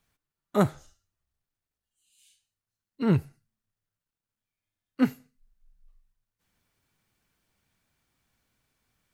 Male grounting recorded in house with Se 4400a microphone and focusrite clarett 2pre USB. I also removed noise in izotope rx and did a little gating to make sure that only clear grunts are audible. Enjoy!